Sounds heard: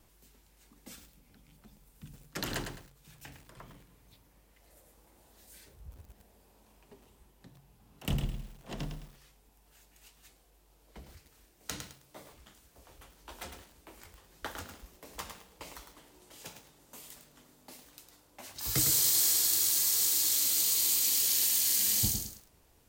footsteps, running water, window open close